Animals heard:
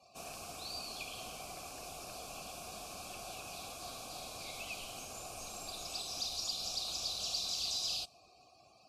Blackburnian Warbler, Eastern Wood pewee, Ovenbird, Red-eyed Vireo